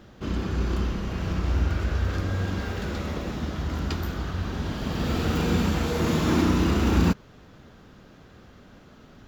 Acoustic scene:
street